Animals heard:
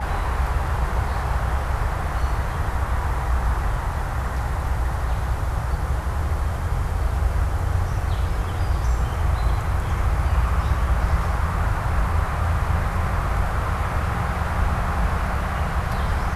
unidentified bird